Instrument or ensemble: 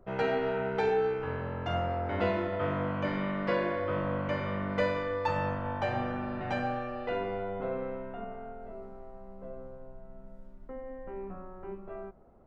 solo piano